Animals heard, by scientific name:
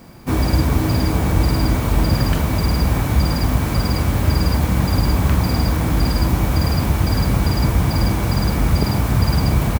Gryllus bimaculatus